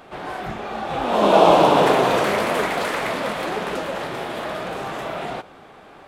Football Crowd - 3 Near misses- Southampton Vs Hull at Saint Mary's Stadium
Recorded at Southampton FC Saint Mary's stadium. Southampton VS Hull. Mixture of oohs and cheers.
Football, Stadium, Large-Crowd, Boo, Football-Crowd, Cheer, Southampton-FC